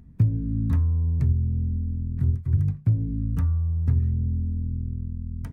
Jazz Bass A 6
jazz, music, jazzy
jazz, jazzy, music